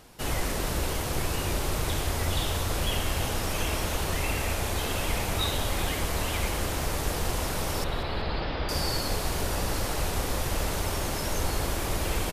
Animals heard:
American Robin, Hermit Warbler, Orange-crowned Warbler, Red-breasted Nuthatch